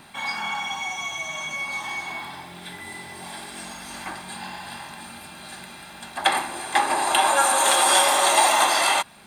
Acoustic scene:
subway